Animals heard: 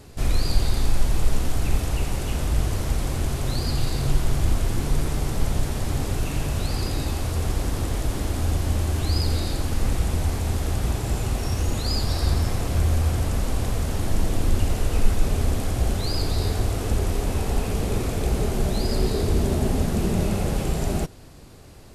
Brown Creeper, Eastern Phoebe, Red-bellied Woodpecker